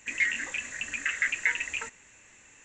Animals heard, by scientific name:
Boana bischoffi, Boana faber, Leptodactylus latrans, Sphaenorhynchus surdus